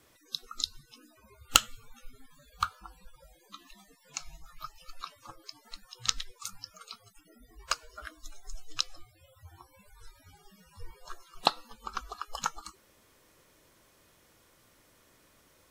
soapy sounds
rubbing mousse in my hands to sound like hand soap
hands, wash